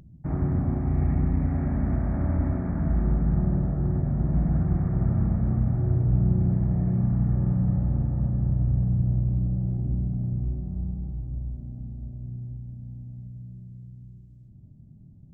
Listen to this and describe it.
Low, sustained drone
A long, low-end drone with subtle dark changes spread throughout. This sound was generated by heavily processing various Pandora PX-5 effects when played through an Epiphone Les Paul Custom and recorded directly into an Audigy 2ZS.